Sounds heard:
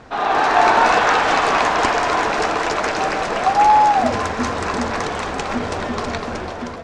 crowd, human group actions